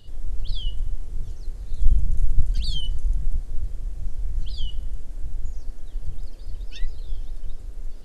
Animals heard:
Hawaii Amakihi